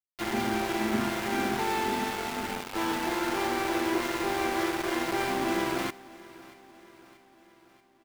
Short vignette meant to invoke a mixed sense of adventurous curiosity with a sinister undercurrent for apprehensive tension. May be used for short film or video game soundtracks as long as the artist, Komit, is credited for the bit of sound used. You don't have to ask me personally for permission to use it, as long a credit is given. Thank you